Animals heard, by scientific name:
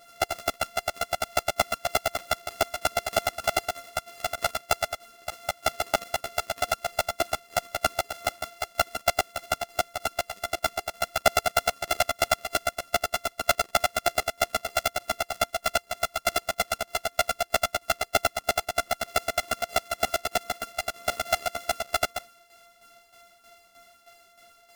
Decticus albifrons